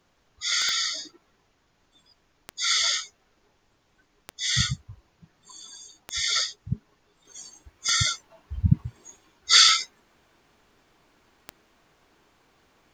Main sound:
sigh